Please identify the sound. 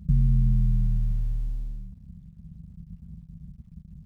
some 808 i made in serum.
sorry but i dont know the key.